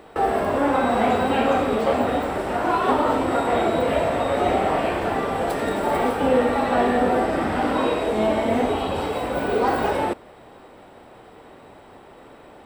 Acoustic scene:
subway station